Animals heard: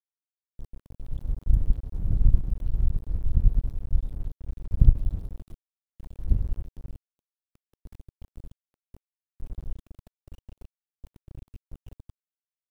Red-billed Leiothrix